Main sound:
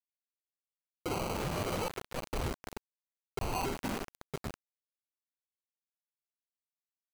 cough